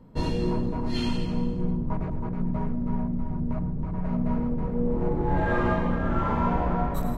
Uses 5 parts: 1 that plays an excerpt of the sample at different
pitches with no other modification, another that plays different short
chopped pieces of the sample, and three scratches of the sample.
Similar spooky sound the the original sample.
creepy, scary, spooky